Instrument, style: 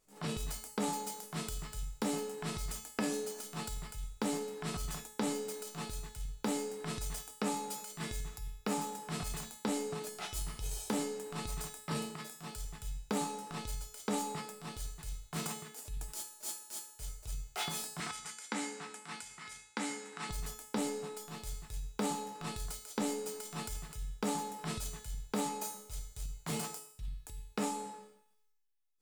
drum kit, latin